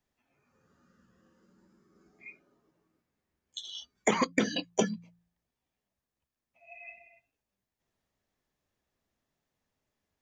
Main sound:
cough